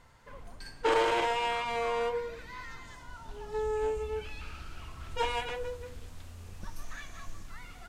Metal creaking
This was recorded with an H6 Zoom recorder in Zita Park. I used an old sort of merry go round to make this as I thought it could be used for something old opening like a door.